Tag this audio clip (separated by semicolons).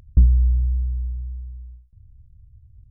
bass; sub; subbass